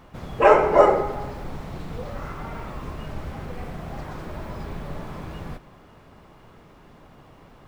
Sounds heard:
cat, dog, domestic animals and pets, animal